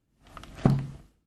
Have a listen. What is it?
Closing a 64 years old book, hard covered and filled with a very thin kind of paper.
lofi, loop, household, noise, book, percussive, paper